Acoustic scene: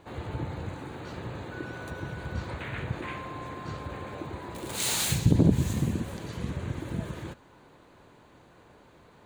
street